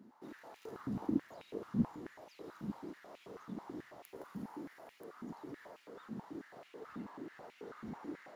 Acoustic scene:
residential area